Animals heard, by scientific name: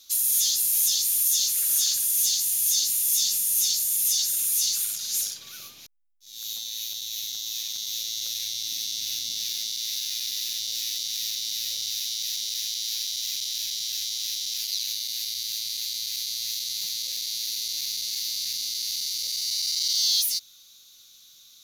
Fidicina toulgoeti